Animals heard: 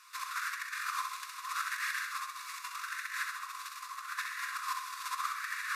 Hermit Thrush, Red Crossbill